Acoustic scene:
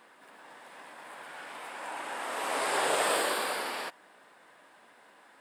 street